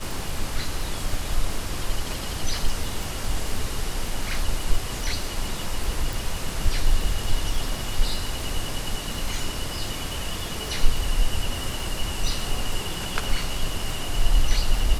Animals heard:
Black-headed Saltator, Hoffmann's Woodpecker